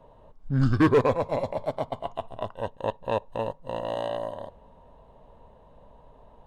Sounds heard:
laughter, human voice